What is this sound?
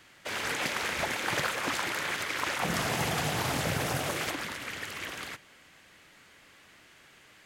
A small River in Basel called "Wiese". Sennheiser MKH 8020 omnis in a SD702 Recorder.